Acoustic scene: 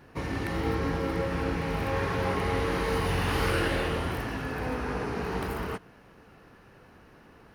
street